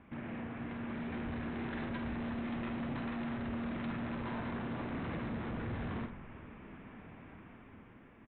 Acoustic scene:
residential area